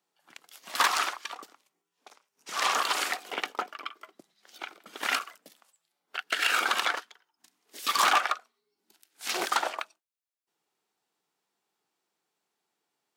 SFX wood stone floor scraping pile 01
SFX, wood, fall, pile, bunch, stone floor, drop, falling, hit, impact, scraping
scraping, wood, stone, drop, hit, SFX, pile, falling, floor, bunch, impact, fall